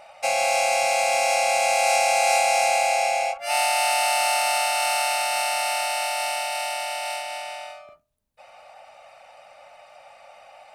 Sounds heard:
harmonica, musical instrument, music